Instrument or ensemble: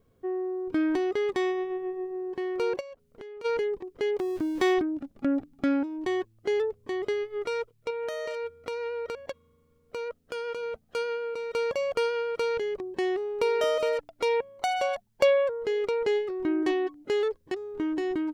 acoustic guitar